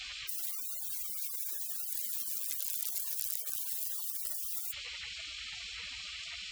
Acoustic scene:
car